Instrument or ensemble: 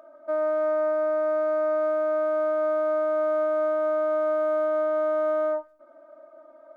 bassoon